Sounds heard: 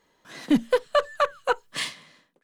giggle, laughter, human voice